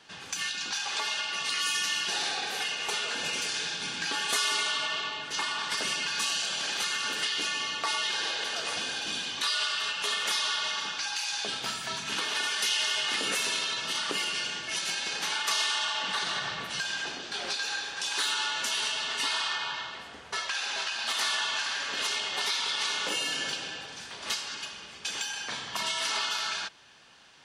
Lots of bangs, bongs, clangs and you-name-it-whats. Yesternight our theatrical trouppe had been disassembling the set; main part of it is a huge, multi-ton construction consisting of several dozens (or hundreds?) steel tubes - it looks like erecting scaffolding, but much more steady. Disassembling it is a chore even if you have 25+ people around. I have recorded the later stage: clanging tubes are dragged to the hoister in order to be brought down to the ground level and loaded into a truck. Speech is cut off (hopefully all of it). Have a good use of it.